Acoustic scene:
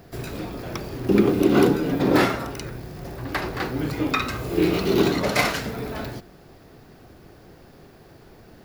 restaurant